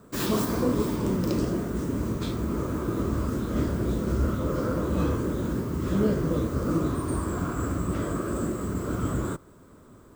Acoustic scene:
park